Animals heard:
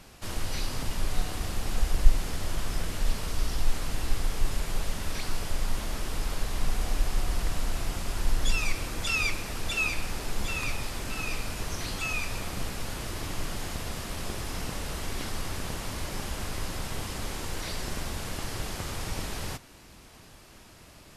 Black-headed Saltator, Brown Jay